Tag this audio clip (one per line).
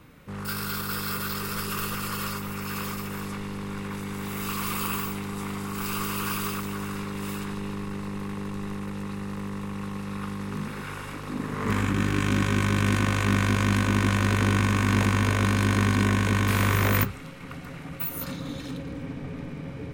senseo
coffee
gargle
machine